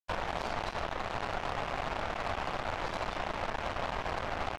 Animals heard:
Blackburnian Warbler, Red-eyed Vireo